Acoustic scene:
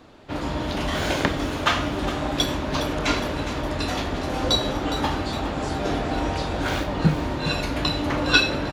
restaurant